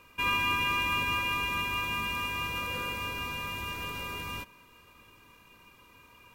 Half o'clock ;-)
Antique table clock (probably early 20th century) chiming a single time.
antique, chimes, clock, half, hour, o, pendulum, time